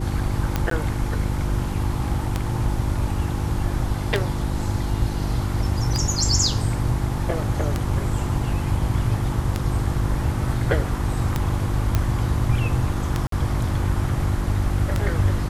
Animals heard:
Baltimore Oriole, Chestnut-sided Warbler